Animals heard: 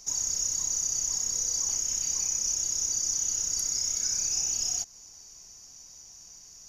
Black-faced Antthrush, Buff-breasted Wren, Gray-fronted Dove, Plumbeous Pigeon, Striped Woodcreeper